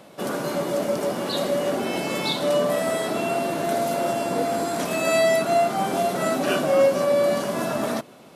Old Town Violin with Street Sounds
06/23/2016, someone playing violin in the square in old-town, warsaw, poland, with groups of people passing by and talking
city, street, crowd, violin, europe, warsaw, poland, street-musician